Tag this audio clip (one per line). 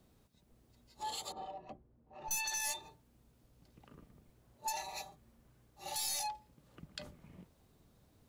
gate
fence
open
squeaky
close
iron
squeak
metal